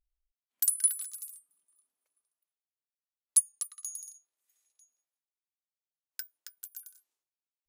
bullet shells falling on the floor
Several sounds of bullet shells dropping on concrete floor
bullet, casing, drop, falling, gun, shell, weapon